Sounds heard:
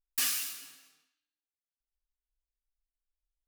hi-hat, cymbal, percussion, musical instrument, music